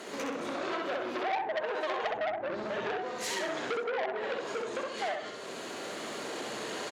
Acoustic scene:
restaurant